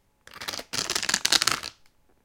This is from a library of sounds I call "PET Sounds", after the plastic material PET that's mainly used for water bottles. This library contains various sounds/loops created by using waste plastic in an attempt to give this noxious material at least some useful purpose by acoustically "upcycling" it.
waste, ecology, plastic